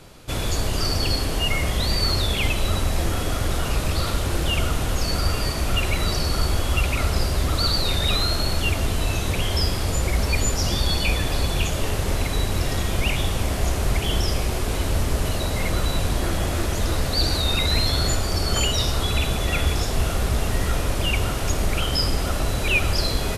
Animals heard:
Eastern Wood-Pewee, Gray Catbird, Song Sparrow